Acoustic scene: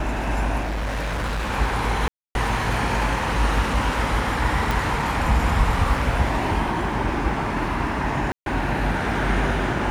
street